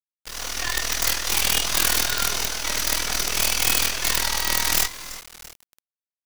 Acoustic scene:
crowded indoor